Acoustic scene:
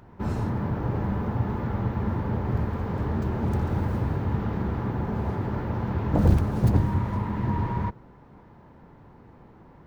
car